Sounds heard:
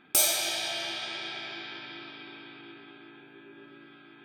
crash cymbal, cymbal, percussion, musical instrument, music